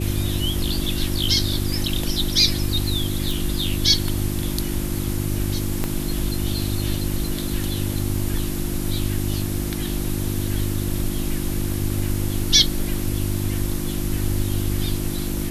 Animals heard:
Eurasian Skylark, Hawaii Amakihi